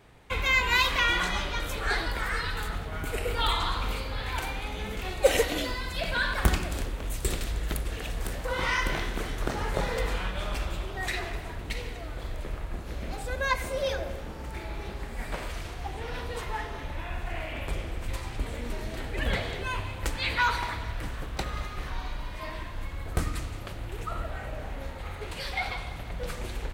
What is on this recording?
20060218.kids.playground
voices of kids playing, unprocessed. Recorded in a courtyard at the Triana district (Seville, S Spain) / voces de niños jugando en un patio del barrio de Triana (Sevilla)